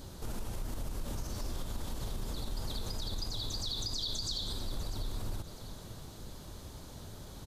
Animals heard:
Black-capped Chickadee, Ovenbird